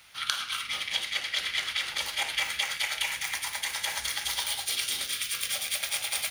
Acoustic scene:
restroom